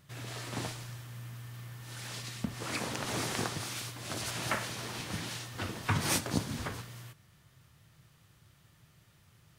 Foley, getting in and out of bed, sheets, fabric rustle
Getting in and out of bed, sheet and bed movement with rustles
waking, up, wake, bed, sheets, foley